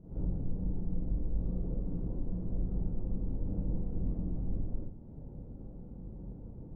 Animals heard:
Blue-headed Vireo, Dark-eyed Junco